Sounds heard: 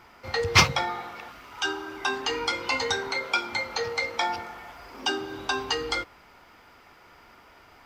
phone ringing